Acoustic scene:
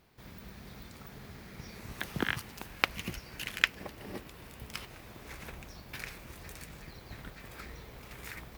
park